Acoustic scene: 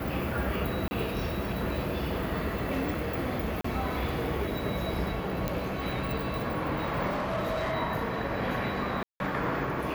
subway station